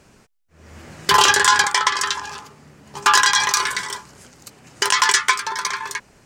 Sound of a kicked can
A can is kicked by legs in the street.